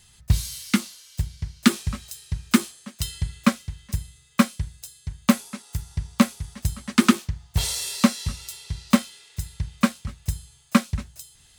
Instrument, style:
drum kit, pop